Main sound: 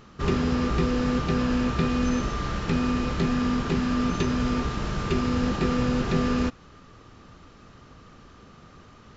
slide rail